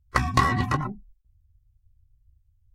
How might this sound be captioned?
plastic Thermos move on the floor
thermo, plastic, bottle, flask, thermos-flask